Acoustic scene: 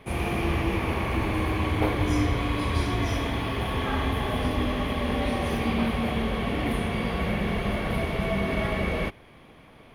subway station